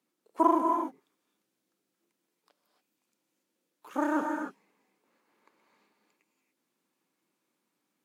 The NEUMANN TLM 103 Condenser Microphone was used to represent a pigeon, made by a human
Recorded for the discipline of Capture and Audio Edition of the course Radio, TV and Internet, Universidade Anhembi Morumbi. Sao Paulo-SP. Brazil.
MANO, UMA, OSASCO, PIGEON, 5MAUDIO17